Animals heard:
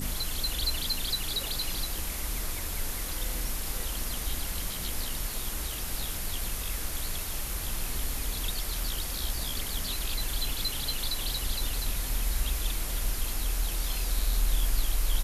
Eurasian Skylark, Hawaii Amakihi